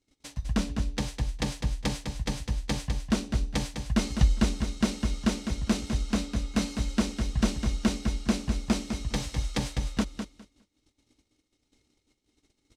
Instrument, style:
drum kit, punk